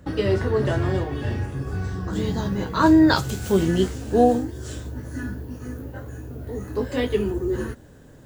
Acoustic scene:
cafe